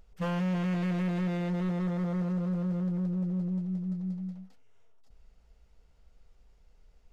TS semitone trill f2
jazz, sampled-instruments, sax, saxophone, tenor-sax